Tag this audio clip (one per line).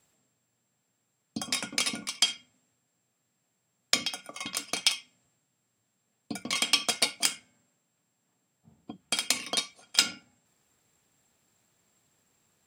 home-recording
ableton-live
field-recording